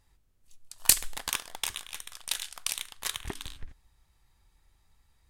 SPRAY NOISE
Sound of the shake of a spray can recorded with a Tascam DR 40
SPRAY, AEROSOL, CAN